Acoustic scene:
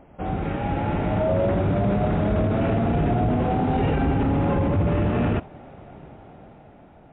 subway